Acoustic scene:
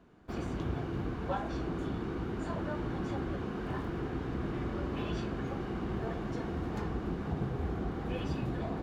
subway